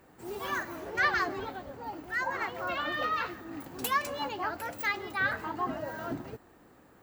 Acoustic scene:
residential area